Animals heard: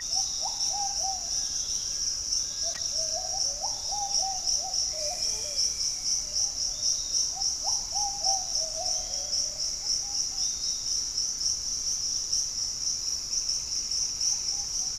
Black-faced Antthrush, Fasciated Antshrike, Piratic Flycatcher, Pygmy Antwren, Ruddy Pigeon, White-throated Woodpecker